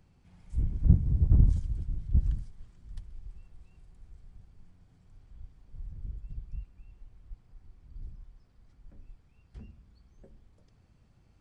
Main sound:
stream or river